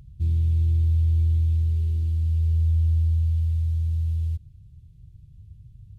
Fluttering Melody
A 'fluttering' sound produced on a MIDI guitar and processed through a Korg NX5R sound module.Recorded in Collingswood, NJ, USA